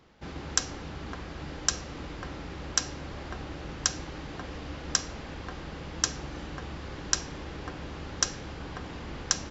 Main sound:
valve